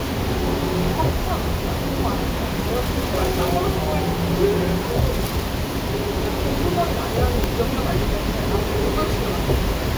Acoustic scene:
bus